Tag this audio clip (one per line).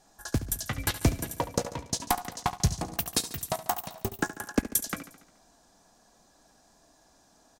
electro
hardcore
sliced